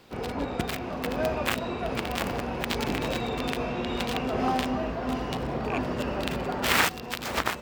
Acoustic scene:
subway station